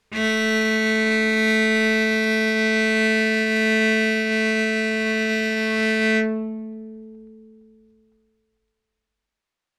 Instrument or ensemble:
cello